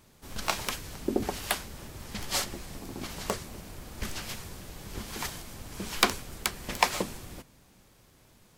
wood 03a slippers walk
Walking on a wooden floor: slippers. Recorded with a ZOOM H2 in a basement of a house: a large wooden table placed on a carpet over concrete. Normalized with Audacity.